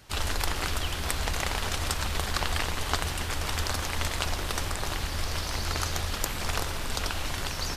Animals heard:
Chestnut-sided Warbler, Red-eyed Vireo